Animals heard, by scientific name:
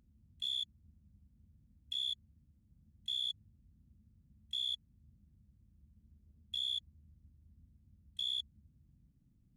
Oecanthus pellucens